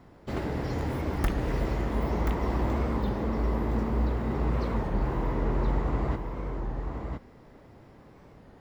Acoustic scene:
residential area